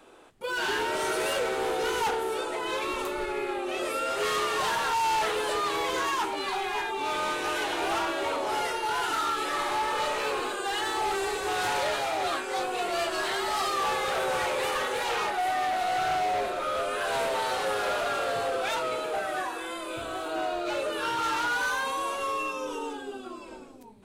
Group of people enthusiastically booing.
angry-audience, angry-mob, boo, booing, boos, mad-crowd, screaming, yelling